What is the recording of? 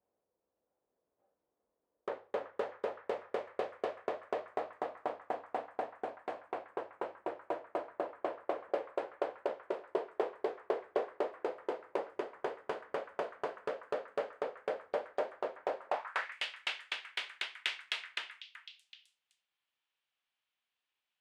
metalworking.hammer 2
hammer noise rumble metal metalworking knock rap clatter thumb tap repair construction builder elector
tap, rap, clatter, hammer, thumb, elector, repair, knock, construction, noise, builder, metal, rumble, metalworking